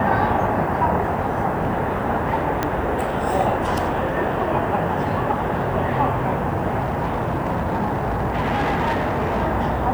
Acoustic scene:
residential area